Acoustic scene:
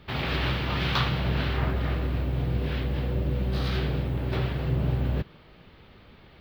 elevator